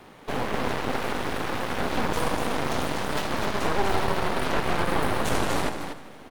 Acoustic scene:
subway station